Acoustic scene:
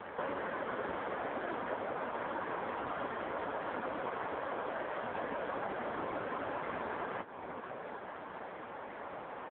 residential area